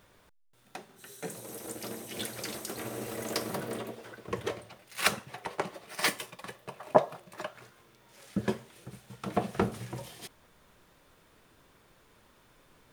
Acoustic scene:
kitchen